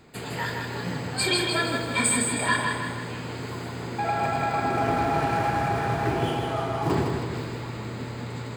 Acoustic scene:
subway